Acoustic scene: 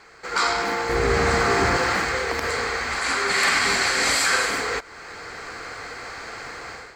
cafe